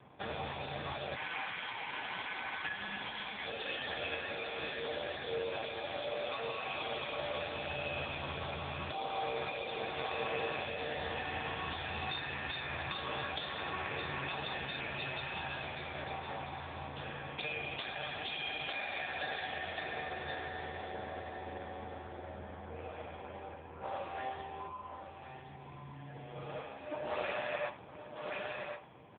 Vintage cymbal from the 50s, 60s, 70s? I'm demo playing it. Mono recorded in a dry room (Q-Factory rehearsal space in Amsterdam) with Shure SM58 going into MOTU Ultralite MK3.